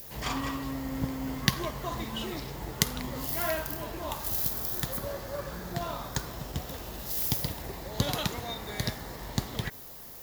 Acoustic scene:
park